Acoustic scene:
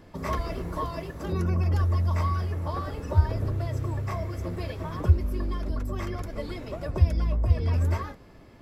car